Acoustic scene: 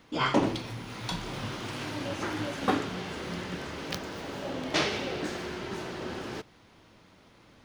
elevator